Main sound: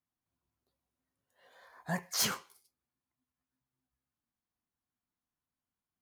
sneeze